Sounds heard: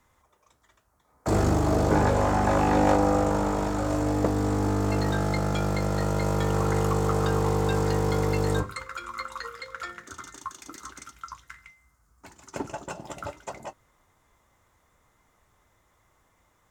coffee machine, phone ringing